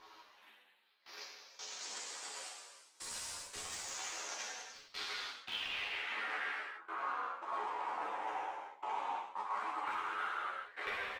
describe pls
This is a so called "whoosh-effect" which is often used in electronic music. Originally it´s a 6-bars sample at 130
It´s a sample from my sample pack "whoosh sfx", most of these samples are made with synthesizers, others are sounds i recorded.
fx, woosh, swash, electronic, music, synthesizer, whoosh, sfx, swoosh, swosh, swish